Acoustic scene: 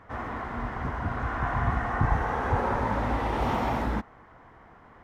street